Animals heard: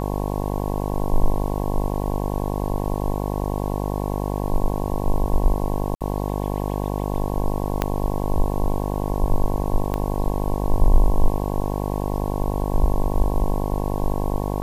Rock Wren, White-crowned Sparrow